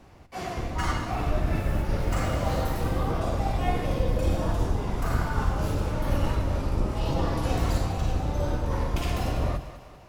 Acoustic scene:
restaurant